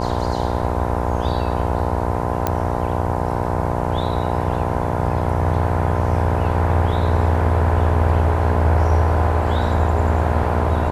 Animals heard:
Black-capped Chickadee, Eastern Towhee, Ovenbird, Red-eyed Vireo